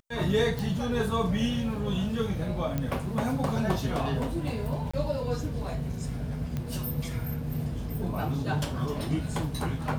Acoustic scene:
crowded indoor